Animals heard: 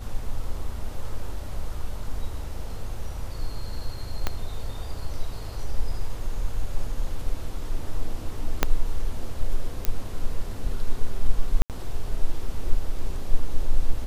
Winter Wren